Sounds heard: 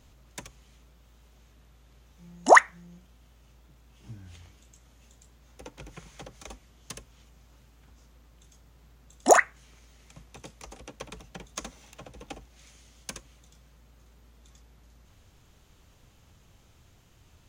keyboard typing, phone ringing